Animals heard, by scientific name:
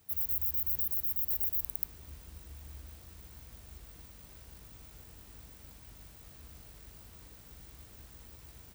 Platycleis affinis